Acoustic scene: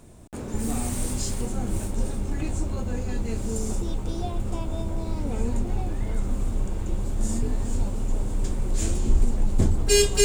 bus